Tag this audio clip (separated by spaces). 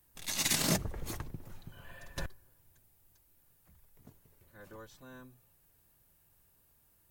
Bformat door open interior ambisonic close car